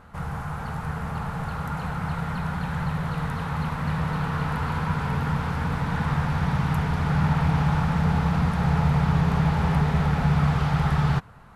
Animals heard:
Northern Cardinal